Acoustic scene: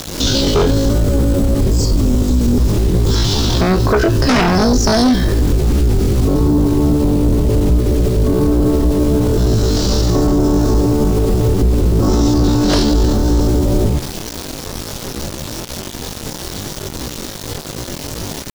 car